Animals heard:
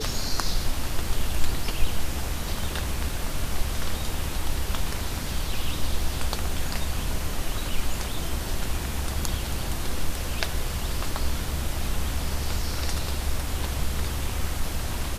Chestnut-sided Warbler, Red-eyed Vireo